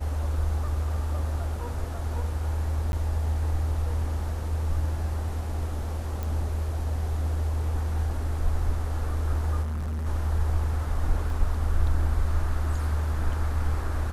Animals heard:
Canada Goose